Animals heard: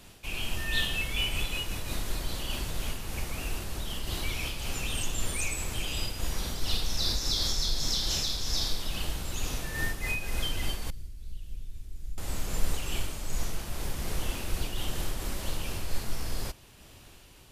Black-throated Blue Warbler, Blackburnian Warbler, Hermit Thrush, Ovenbird, Red-eyed Vireo, Scarlet Tanager